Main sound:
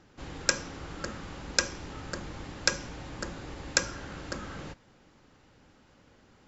valve